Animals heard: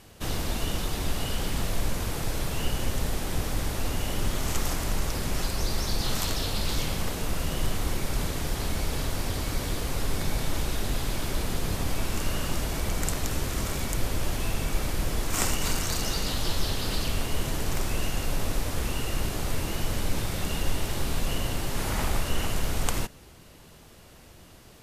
Northern Waterthrush